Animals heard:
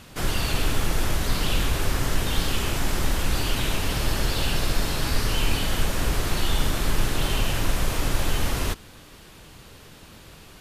Pine Warbler, Red-eyed Vireo